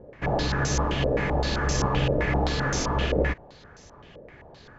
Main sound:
fan